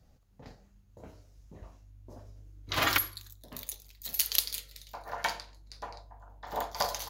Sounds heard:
footsteps, keychain